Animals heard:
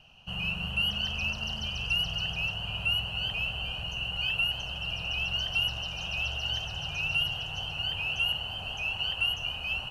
Swamp Sparrow